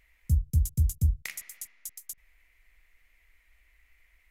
4 bar loop
4 loops taken from a single On Road project, each loop is 4 bars long, at 125bpm.
Sounds closet to Hip Hop.